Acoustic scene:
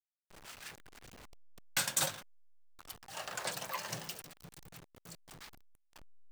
kitchen